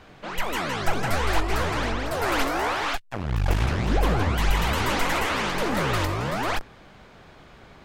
Multiple laser shots in quasi-battle sequence with echoes and swirls